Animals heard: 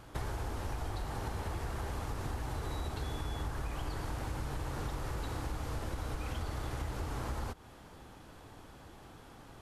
Black-capped Chickadee